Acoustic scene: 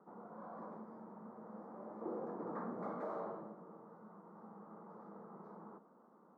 elevator